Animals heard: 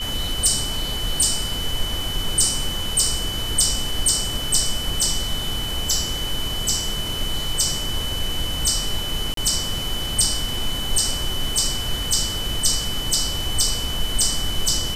Black-throated Blue Warbler, Eastern Chipmunk